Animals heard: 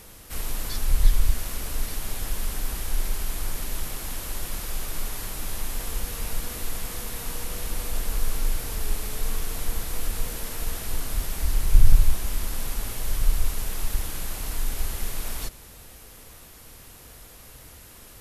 Hawaii Amakihi